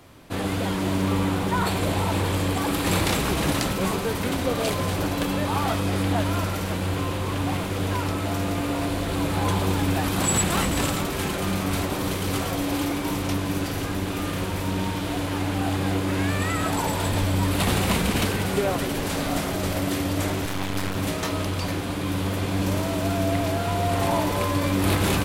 Field recording of a chairlift system in a ski resort in the french Alps. The recording was made under one of the towers. mechanical friction noise, cars passing, distant talking, occasional kids shouting, musical background at some point.Recorded with a zoom H2 in X/Y stereo mode.